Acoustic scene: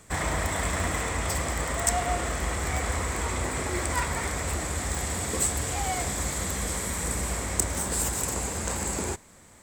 street